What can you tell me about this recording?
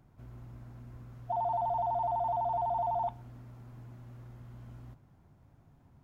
Ringing Phone
House phone ringing in an open kitchen.